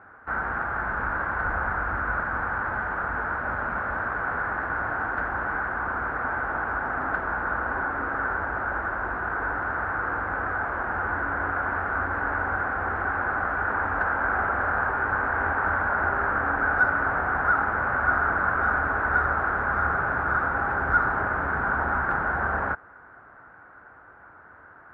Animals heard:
American Crow